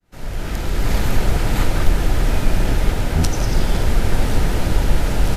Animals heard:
Black-capped Chickadee